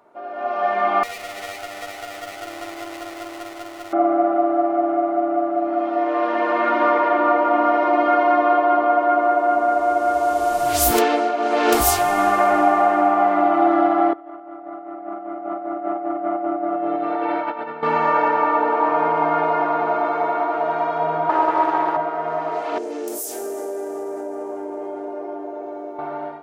INTRO SDH video background music
I put work by HermanSchmidt and Victorcenusa to chat with each other in this ambient piece having the odd chord accent.
ambient, effect, music, sci-fi, soundscape